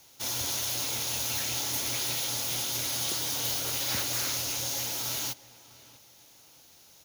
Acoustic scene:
restroom